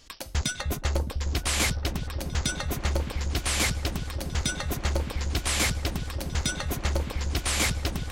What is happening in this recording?
metal factory
harsh, minimal, beat, industrial, loop, techno, percussion